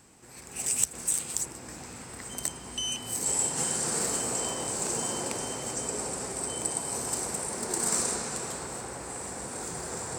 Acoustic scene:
subway station